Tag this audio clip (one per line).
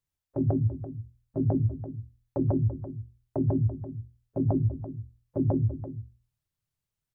Mongo
Synth
Analog
W0
Modular